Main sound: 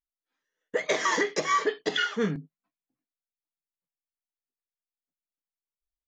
cough